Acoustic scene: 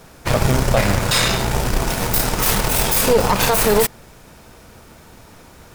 restaurant